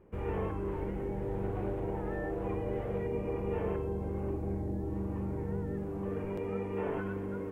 Gettysburg Soundtrack 2008
Special day in Gettysburg PA, sitting at the PUB & Restaurant watching all the cyclists and RV's go by.